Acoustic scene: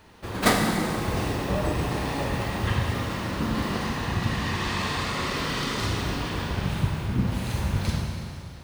residential area